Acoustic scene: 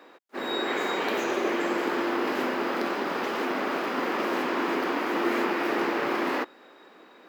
subway station